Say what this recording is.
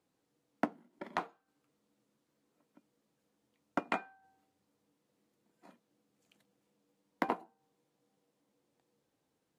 Glass Bowl Set
Setting and lifting a glass bowl on a wooden table.
set, glass, setting, bowl, wood, lift, down, table